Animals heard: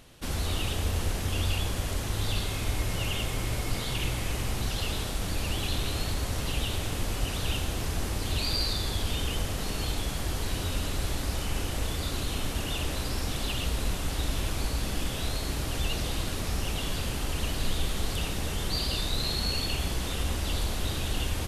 Eastern Wood-Pewee, Red-eyed Vireo